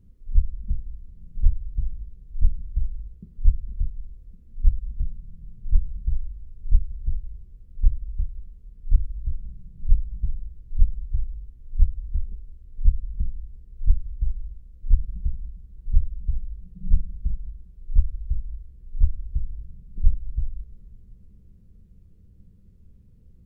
Real heartbeat sound
Audio recording of the beating heart of a 31 year old male at rest. Noise filtered out. Recorded November 11, 2018.